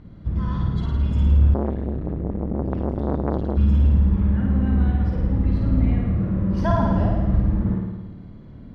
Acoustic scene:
car